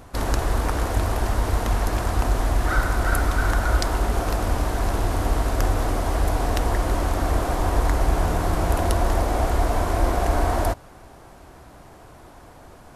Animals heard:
American Crow